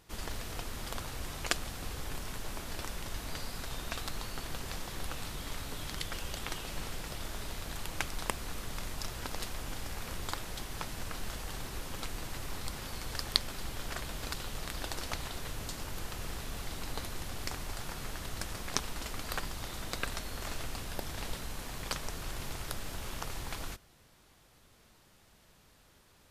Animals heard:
Eastern Wood pewee, Veery